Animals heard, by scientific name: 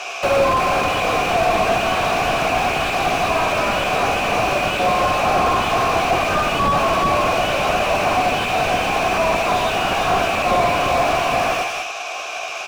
Meimuna opalifera